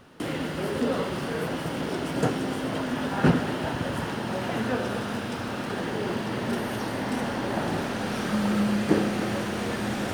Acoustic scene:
street